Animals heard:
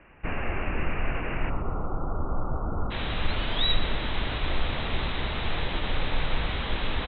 Hawaii Amakihi